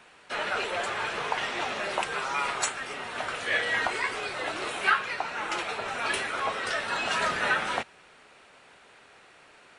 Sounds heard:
crowd, human group actions